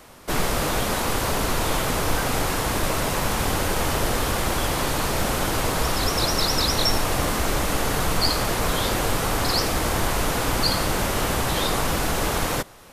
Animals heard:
Dusky Flycatcher, MacGillivray's Warbler